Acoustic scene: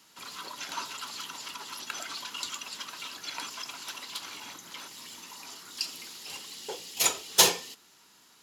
kitchen